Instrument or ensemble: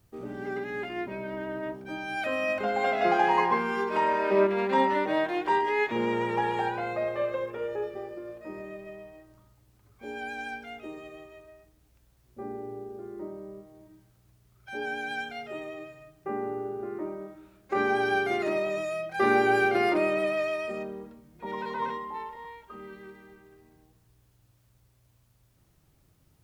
accompanied violin